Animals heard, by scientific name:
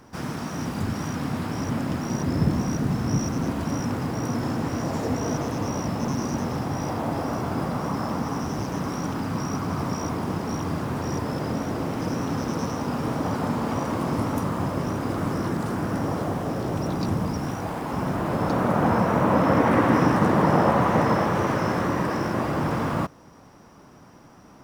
Natula averni